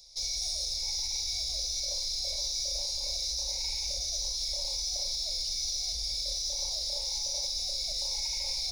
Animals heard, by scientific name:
Boana albopunctata, Boana lundii, Physalaemus cuvieri